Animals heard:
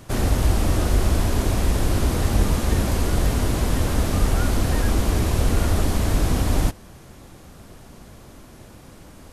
Canada Goose